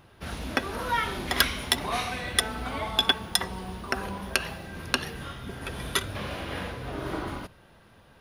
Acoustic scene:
restaurant